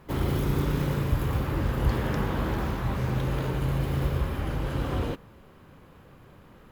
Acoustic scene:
residential area